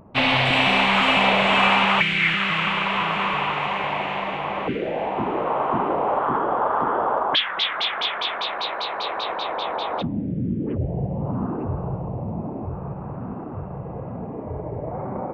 BCO - rose lemonade.
Warm, drifting pads are a foundation for a dancing melody and whispy lead.